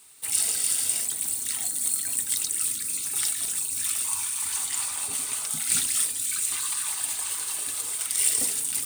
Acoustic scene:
kitchen